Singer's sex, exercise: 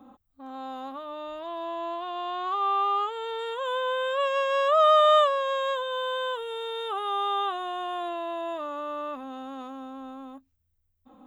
female, scales